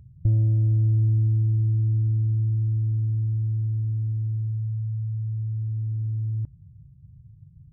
A 1-shot sample taken of a finger-plucked Gretsch Electromatic 30.3" (77 cm) scale length bass guitar, recorded direct-to-disk.
Notes for samples in this pack:
The note performances are from various fret positions across the playing range of the instrument. Each position has 8 velocity layers per note.
Naming conventions for note samples is as follows:
BsGr([fret position]f,[string number]s[MIDI note number])~v[velocity number 1-8]
Fret positions with the designation [N#] indicate "negative fret", which are samples of the low E string detuned down in relation to their open standard-tuned (unfretted) note.
The note performance samples contain a crossfade-looped region at the end of each file. Just enable looping, set the sample player's sustain parameter to 0% and use the decay parameter to fade the sample out as needed. Loop regions begin at sample 200,000 and end at sample 299,999.
1-shot, bass, multisample, velocity